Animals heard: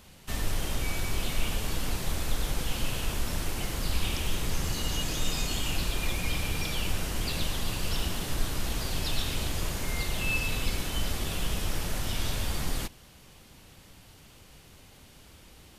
American Goldfinch, Blackburnian Warbler, Hermit Thrush, Red-eyed Vireo, Tufted Titmouse